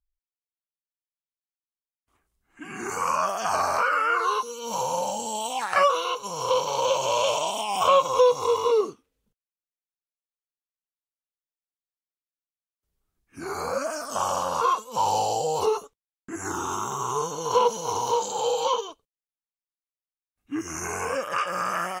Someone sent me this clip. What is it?
Sick Zombie 02
creepy, ghost, horror, monster, scary, spooky, undead, yelling, zombie